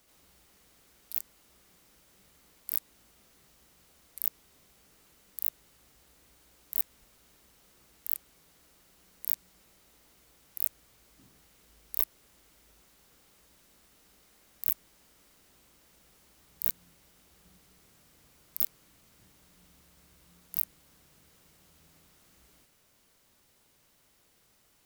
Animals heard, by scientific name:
Phaneroptera nana